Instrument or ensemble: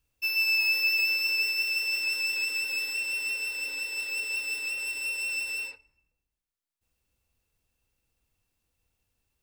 violin